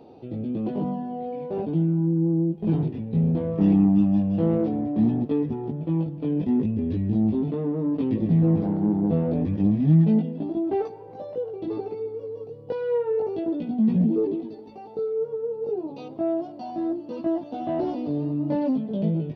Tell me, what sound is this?
Guitar Jam 2 - S R V Wanna Be 1
I love Stevie Ray Vaughan. This is an attempt. I used a Vox Tonelab with one of the presets, I think Channel #25-ORANGE and a deluxe American Stratocaster. I plugged into a Jamlab 1/4-USB sound card to my computer to record.
blues, fender, guitar, guitar-jam, jam, riff, s-r-v-wanna-be-1, srv, stevie-ray-vaughan, stratocaster